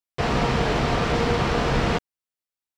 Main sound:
fan